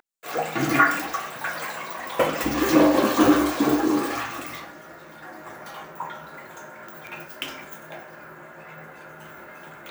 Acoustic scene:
restroom